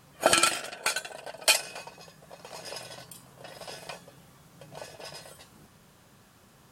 Rolling Can 10
Sounds made by rolling cans of various sizes and types along a concrete surface.
aluminium, can, roll, rolling